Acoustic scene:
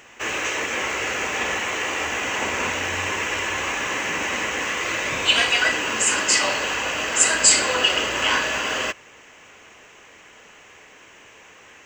subway